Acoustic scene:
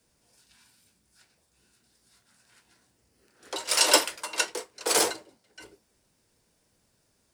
kitchen